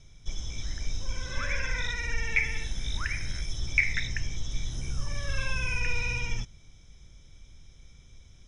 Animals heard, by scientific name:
Leptodactylus fuscus, Leptodactylus podicipinus, Physalaemus albonotatus, Pithecopus azureus